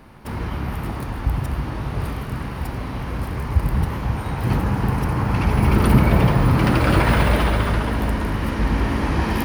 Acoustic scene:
street